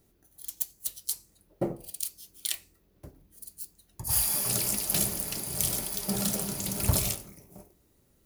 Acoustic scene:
kitchen